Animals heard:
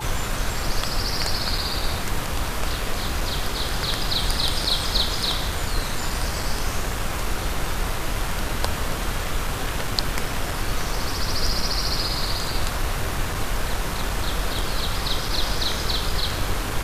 Black-throated Blue Warbler, Blackburnian Warbler, Ovenbird, Pine Warbler